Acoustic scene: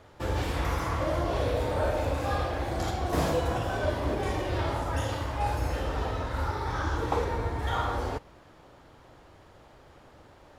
restaurant